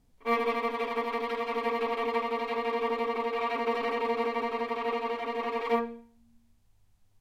violin tremolo A#2
violin, tremolo